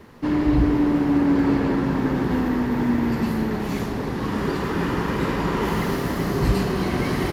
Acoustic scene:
residential area